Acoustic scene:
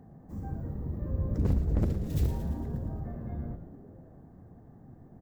car